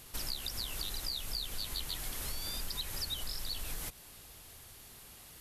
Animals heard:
Eurasian Skylark